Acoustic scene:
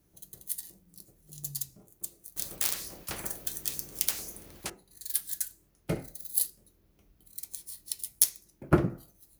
kitchen